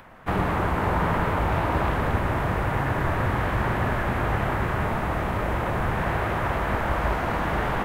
City Ambience Distant Stereo
Slightly edited, very clean recording of city background noise.
Recorded myself as I couldn't find anything 100% suitable on here, for use in a film sound mix.
Recorded at the top of Humboldthain Bunker in Berlin, Germany on the 1st of December 2019. Recorded at night, no bird sounds, with the onboard mics on a Zoom H4n.
Take it for whatever you want. If you like it, please give a good rating and consider uploading some of your own sounds on here to help out other users!
field-recording, ambience, night, stereo, rooftop, city, berlin, atmosphere